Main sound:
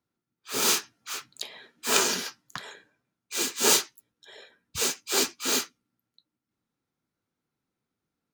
sniff